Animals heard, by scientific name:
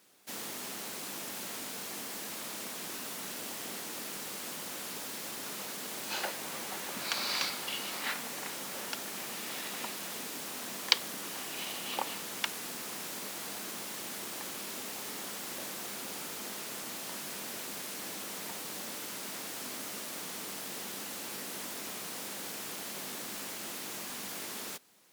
Chorthippus mollis